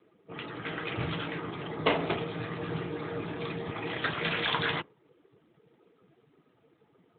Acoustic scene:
restroom